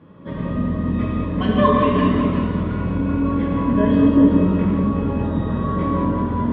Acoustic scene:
car